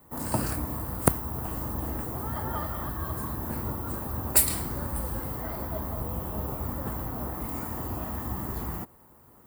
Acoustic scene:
park